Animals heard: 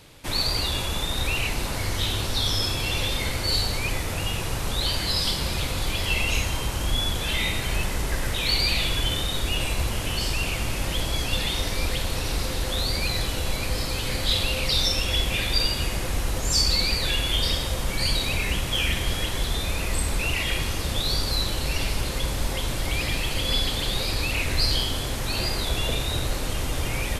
Eastern Wood-Pewee, Gray Catbird, Great Crested Flycatcher, Northern Cardinal